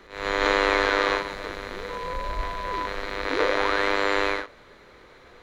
radio frequency tuning noises